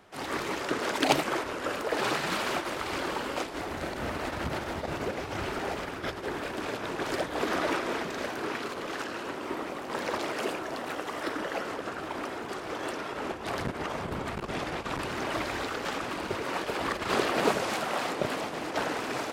MAR OMAN 2
Another close recording of small waves on a stony beach in Oman. Nice crunch from the stones. (Mono 48-24; Rode NTG-2 Shotgun Mic/PMD 660 Marantz Portable Recorder.)
beach, dhofar, magoproduction, oman, sea, waves